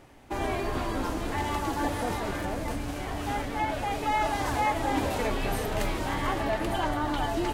market ext produce and stuff street corner women repeating items selling spanish and quechua with medium nearby traffic Cusco, Peru, South America
spanish, ext, Peru, corner, produce, quechua, street, America, South, market, women